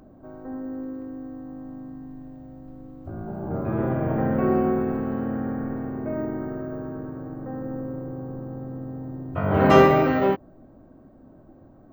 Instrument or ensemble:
solo piano